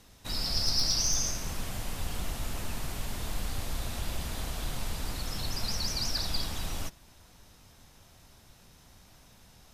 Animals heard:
Black-throated Blue Warbler, Yellow-rumped Warbler